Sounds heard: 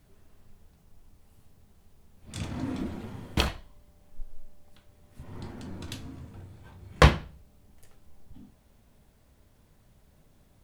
drawer open or close, domestic sounds and home sounds